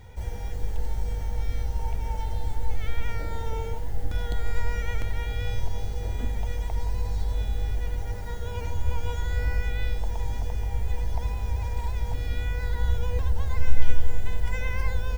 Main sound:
mosquito